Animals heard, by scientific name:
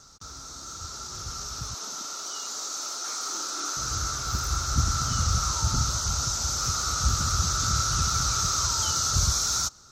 Magicicada septendecim